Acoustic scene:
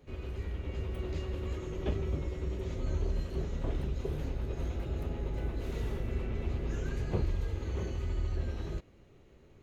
bus